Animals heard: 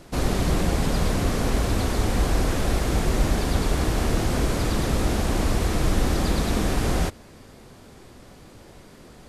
American Goldfinch